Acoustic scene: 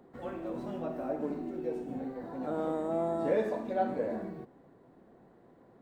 cafe